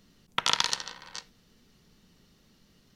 Two D6 rolling on a table